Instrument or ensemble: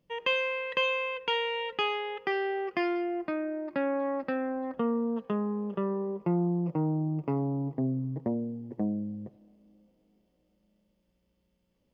electric guitar